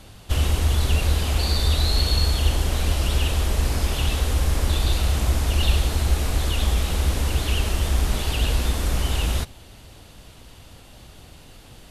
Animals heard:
Eastern Wood-Pewee, Red-eyed Vireo